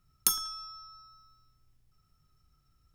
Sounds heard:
marimba and xylophone, mallet percussion, percussion, musical instrument, music